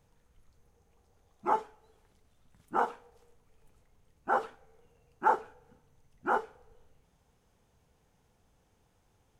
amb - cecebre 12 chu
dog, trees